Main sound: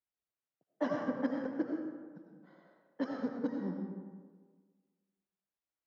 cough